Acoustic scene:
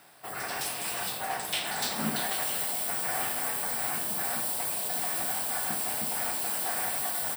restroom